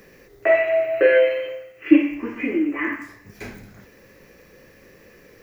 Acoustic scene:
elevator